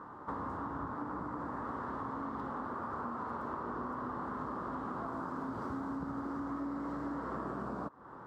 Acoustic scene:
street